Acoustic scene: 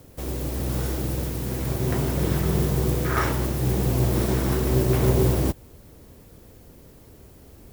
elevator